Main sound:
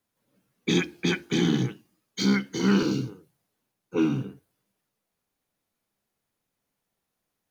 throat clearing